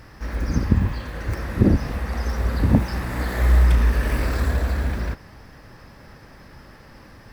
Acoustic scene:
residential area